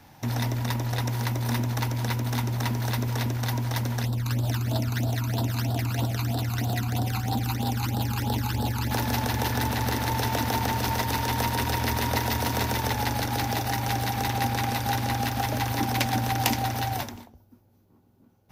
A home sewing machine
clothing, machine, mechanical, sewing, sewing-machine